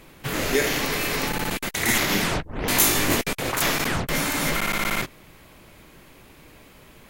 tb field tokyo
One in of a set of ambient noises created with the Tweakbench Field VST plugin and the Illformed Glitch VST plugin. Loopable and suitable for background treatments.
Ambient, Field, Glitch, Illformed, Noise, Tweakbench, VST